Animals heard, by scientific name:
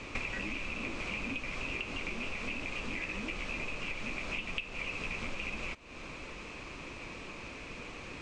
Boana bischoffi, Leptodactylus latrans, Sphaenorhynchus surdus